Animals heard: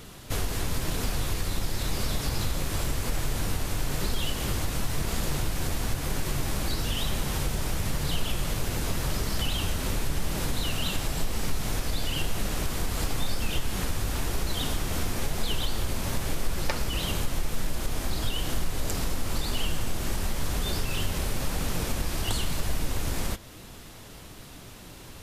Ovenbird, Red-eyed Vireo